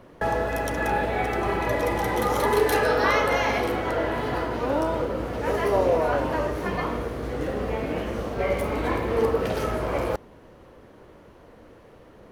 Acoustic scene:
subway station